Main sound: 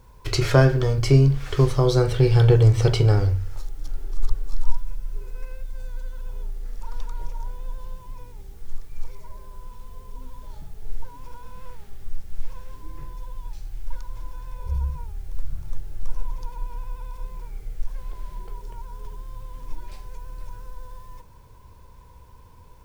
mosquito